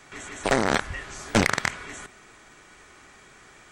nice fart 2
nascar, car, gas, weird, space, noise